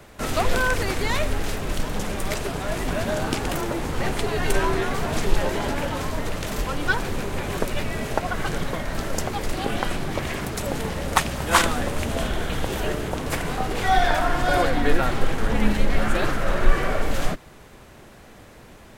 crowd ext footsteps boots wet gritty sidewalk winter
crowd, gritty, wet